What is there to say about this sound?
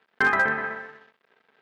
I made these sounds in the freeware midi composing studio nanostudio you should try nanostudio and i used ocenaudio for additional editing also freeware
bootup, clicks, startup, click, intro, sound, bleep, application, intros, effect, sfx, desktop, event, game, blip